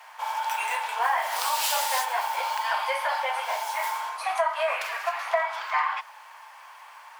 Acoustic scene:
subway